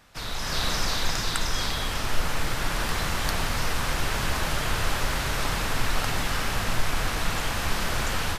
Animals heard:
Ovenbird